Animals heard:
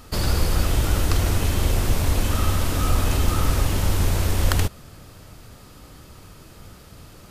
American Crow, Dark-eyed Junco, Red-breasted Nuthatch